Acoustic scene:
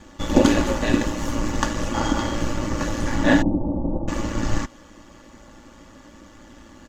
subway station